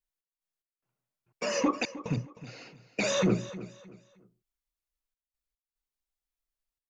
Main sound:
cough